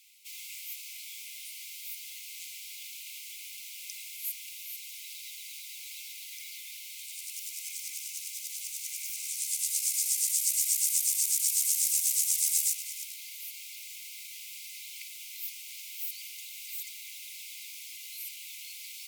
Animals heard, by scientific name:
Poecilimon artedentatus